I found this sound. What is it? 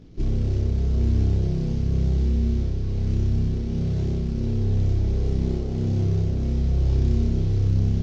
Drone C Simple Tonal [loop]
Needs to be faded in, but otherwise it should properly loop.
Created using Cubase and Retrologue 2.
A simple patch exploring the VSTi's Multi oscillators.
Two oscillators plus a bit of semi-random filter modulation.